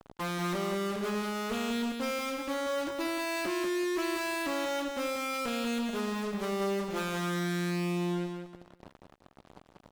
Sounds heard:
wind instrument and woodwind instrument, musical instrument, music